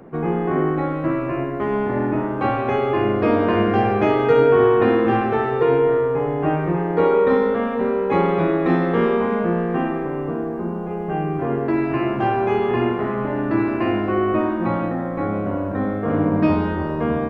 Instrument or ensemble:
solo piano